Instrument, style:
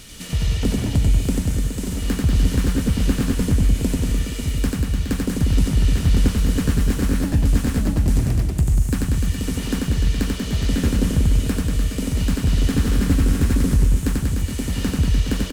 drum kit, afrobeat